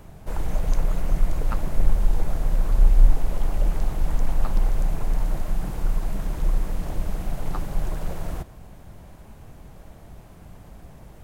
A recording of some black grouses (Tetrao tetrix) in the scottish highlands. NT1A microphones, FP24 preamp into MR2 recorder.
To see a picture of the setup, click on the following link:
Black-Grouse, highland, scottish, heather, scotland, flickr, field-recording, Grouse